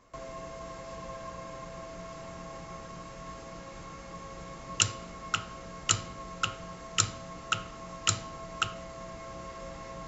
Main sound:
valve